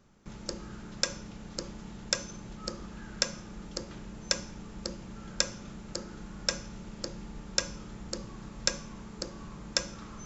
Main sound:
valve